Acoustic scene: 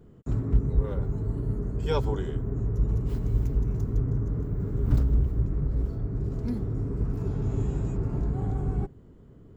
car